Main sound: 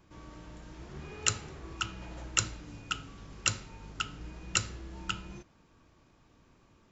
valve